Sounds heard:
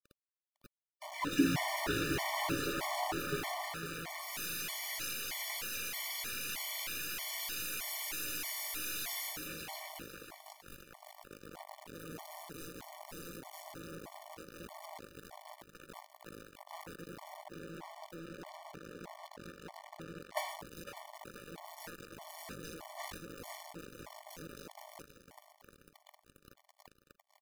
footsteps, light switch, running water, toilet flushing